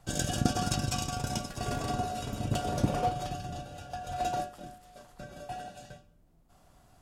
Dragging different kinds of stones, concrete blocks, on a concrete ground, looking for the sound of an opening grave, for a creepy show. Recorded with a zoom H2.